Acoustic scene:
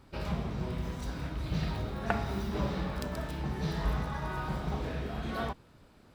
restaurant